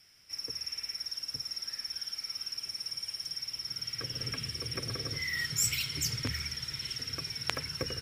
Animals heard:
African Bare-eyed Thrush